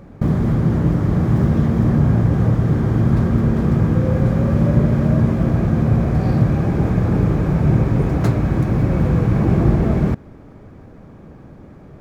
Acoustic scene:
subway